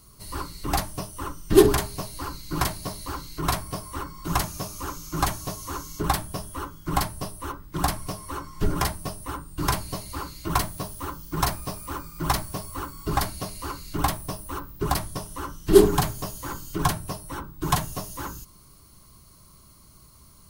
Automatic paste dispensing machine used in the manufacture of electronic circuit boards working in slow mode